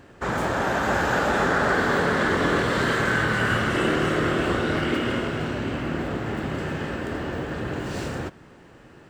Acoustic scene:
street